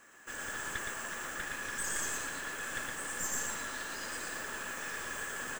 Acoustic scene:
park